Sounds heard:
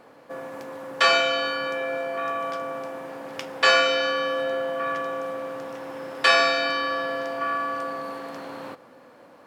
church bell, bell